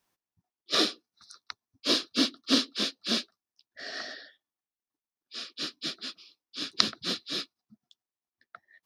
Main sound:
sniff